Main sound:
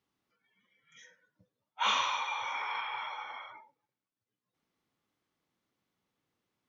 sigh